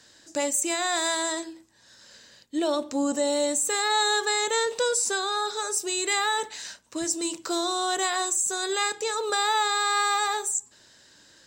radio radio1 radio2